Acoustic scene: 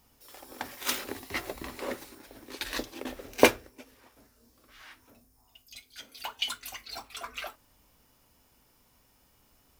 kitchen